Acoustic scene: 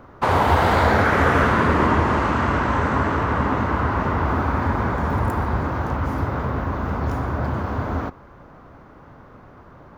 street